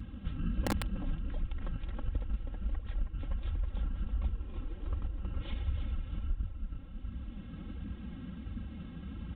Wind and Walking - Pants Rustling
Walking outside, you can hear the textile of pants.
fabric, foots, footsteps, jeans, outside, pants, run, running, rustle, rustling, scraping, textile, walk, walking